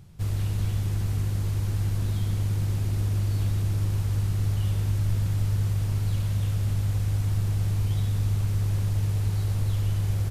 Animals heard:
Blue-headed Vireo